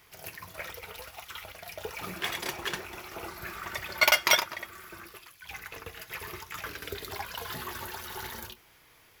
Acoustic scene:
kitchen